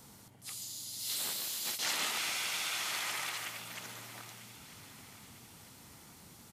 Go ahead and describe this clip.
open 24oz soda bottle outdoors long fizz explode
Shook and Opened a 24 bottle of ginger ale and recorded outside with low street noise, I shook up the bottle so it would explode and fizz all over.
fizz, gas